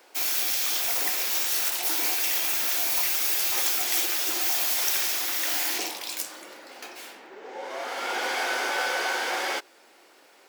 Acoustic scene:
restroom